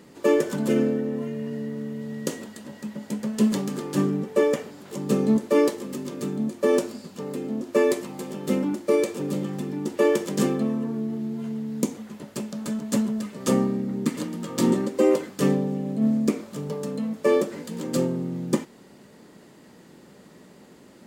Funky tune
Uneek guitar experiments created by andy
Guitar, instrumental, strings